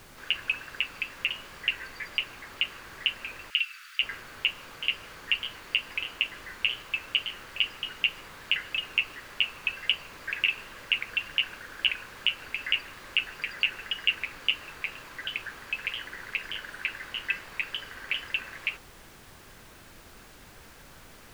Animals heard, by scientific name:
Boana bischoffi, Sphaenorhynchus surdus